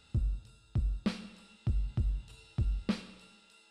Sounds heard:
drum kit, percussion, musical instrument, music